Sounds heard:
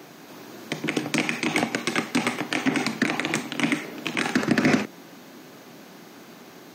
keyboard typing